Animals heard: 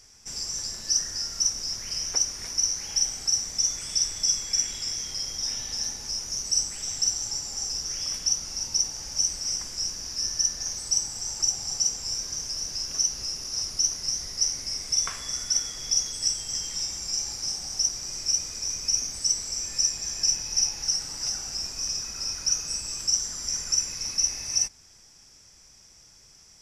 Amazonian Grosbeak, Little Tinamou, Plumbeous Antbird, Ruddy Pigeon, Screaming Piha, Thrush-like Wren